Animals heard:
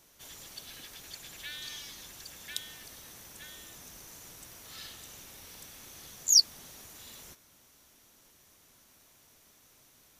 Egyptian Goose, Western Yellow Wagtail